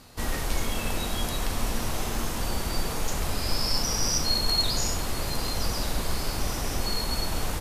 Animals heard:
Black-throated Green Warbler, Hermit Thrush, Yellow-rumped Warbler